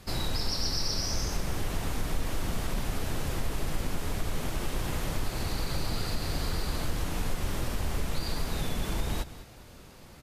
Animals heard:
Black-throated Blue Warbler, Eastern Wood pewee, Pine Warbler